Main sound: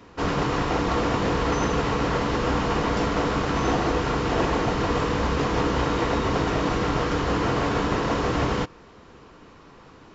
pump